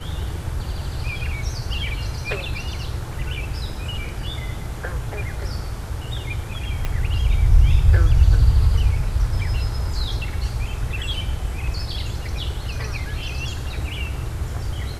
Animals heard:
American Robin, Common Yellowthroat, Eastern Towhee